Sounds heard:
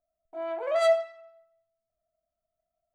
brass instrument, musical instrument, music